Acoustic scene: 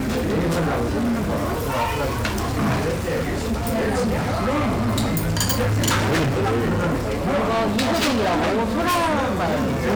restaurant